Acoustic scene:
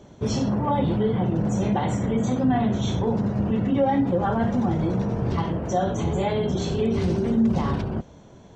bus